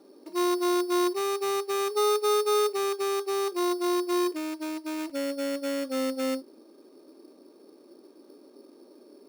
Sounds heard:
wind instrument and woodwind instrument, musical instrument, music